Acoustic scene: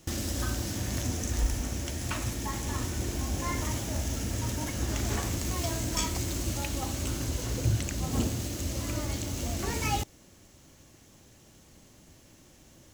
crowded indoor